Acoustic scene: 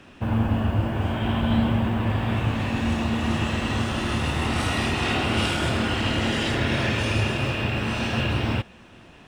residential area